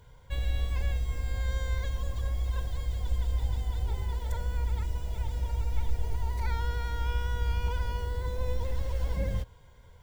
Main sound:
mosquito